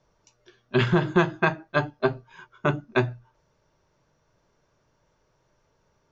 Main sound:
laughter